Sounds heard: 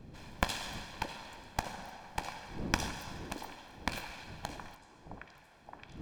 walk and footsteps, slam, door, domestic sounds and home sounds